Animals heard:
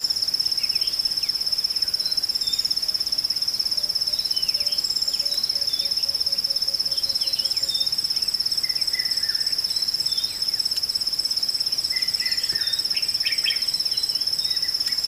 Common Bulbul, Red-backed Scrub-Robin